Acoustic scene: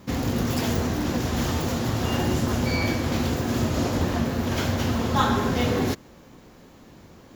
subway station